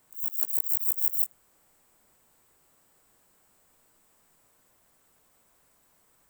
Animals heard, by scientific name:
Pseudochorthippus parallelus